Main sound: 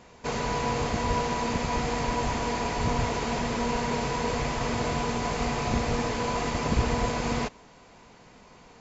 fan